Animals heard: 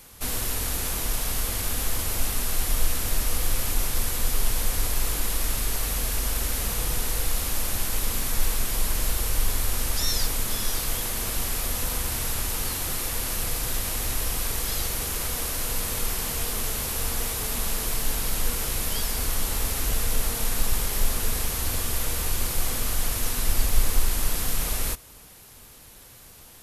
Hawaii Amakihi